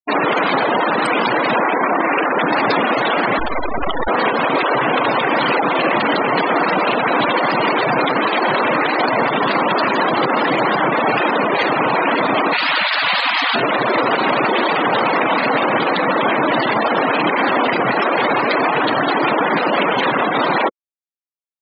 Mountain River
Noise of a small river in the mountains. Please write in the comments where you used this sound. Thanks!
creek, current, field-recording, flow, nature, river, stones, stream, water, waterfall